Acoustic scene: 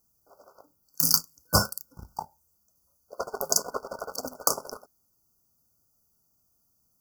restroom